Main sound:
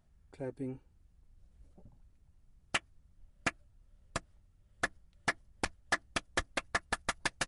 clapping